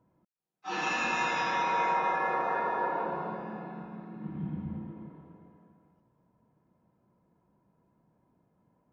church bell
A sound created by hitting a cymbal with a drumstick, then editing it so it has some echo.
ring, bell, cymbal, chime, church, ringing